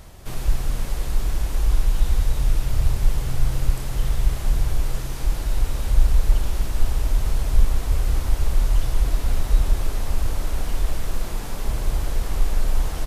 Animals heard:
Western Tanager